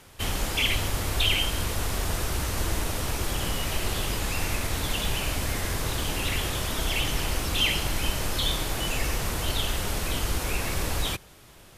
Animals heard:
Hermit Warbler, Orange-crowned Warbler, Western Tanager